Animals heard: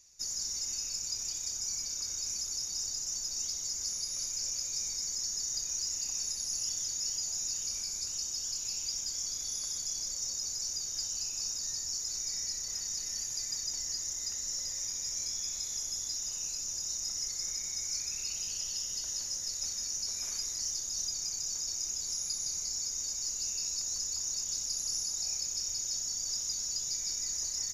Black-faced Antthrush, Black-spotted Bare-eye, Dusky-capped Greenlet, Goeldi's Antbird, Gray Antwren, Gray-fronted Dove, Spot-winged Antshrike, Striped Woodcreeper